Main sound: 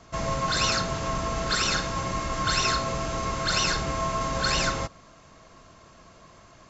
slide rail